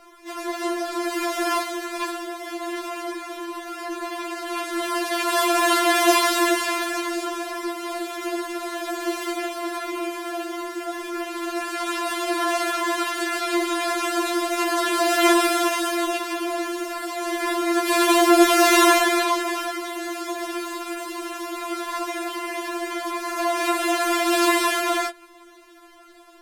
Gentle Waves on the beach at Haleiwa Alii Beach State Park. Protected area so relatively small waves
H5 with foam windscreen surrounded by a dead cat.
Field, Hawaii, Water, Waves